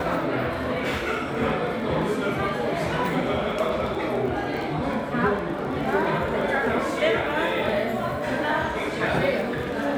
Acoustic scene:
restaurant